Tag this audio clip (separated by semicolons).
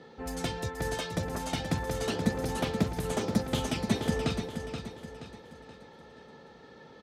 rythms; acid; electro; drumloops; processed; extreme; glitch; experimental; idm; drums; electronica; sliced; hardcore; breakbeat